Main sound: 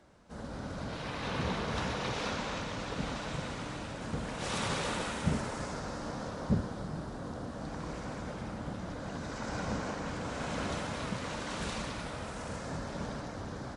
waves